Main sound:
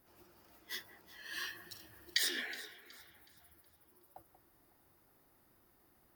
sneeze